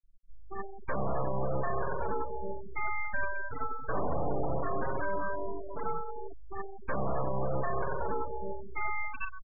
Piano Loop Em 160 BPM
160, bpm, chill, Em, EMinor, hiphop, jazz, lo-fi, lofi, loop, loops, melody, music, nostalgic, pack, packs, piano, pianos, relaxing, sample, samples, sound